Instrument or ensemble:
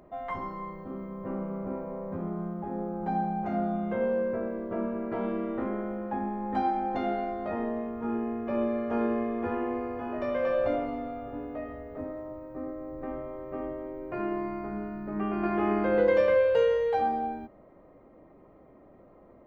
solo piano